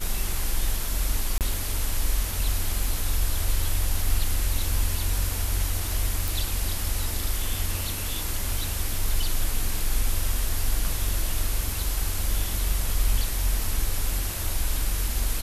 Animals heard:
House Finch